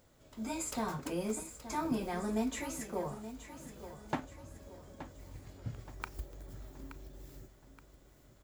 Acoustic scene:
bus